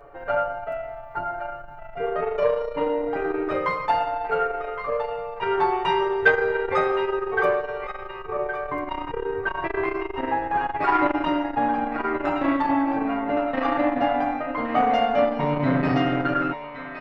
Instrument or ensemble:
solo piano